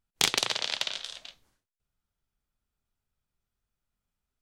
Dés jetés (pan) 04
dice noise - alea jacta est